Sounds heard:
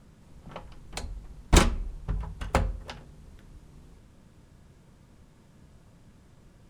slam, door, domestic sounds and home sounds